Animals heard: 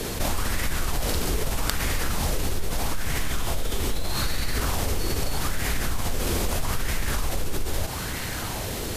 Black-throated Blue Warbler, Black-throated Green Warbler